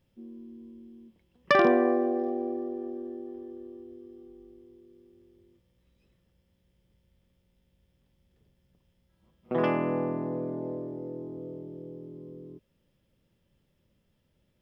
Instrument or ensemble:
electric guitar